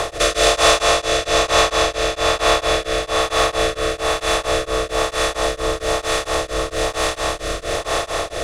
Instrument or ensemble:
clash cymbals